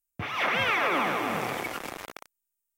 Alien Weapon 014 superamplified
See pack description for additional information on how this sound was created.
This was a very low volume tail in the original recording. It has been massively amplified and compressed in Audacity to bring out the detail at the tail end.
The end of the tail was such low volume in the recording that, once amplified, looks bit-crushed. No actual bit-crushing effect was used.